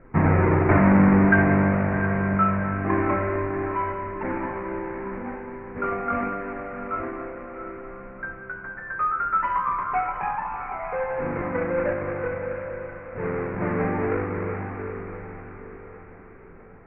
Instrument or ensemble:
solo piano